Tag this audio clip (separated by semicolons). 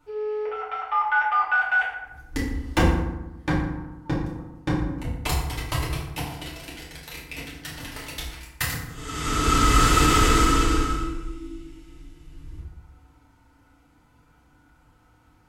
Essen; January2013; SonicPostcards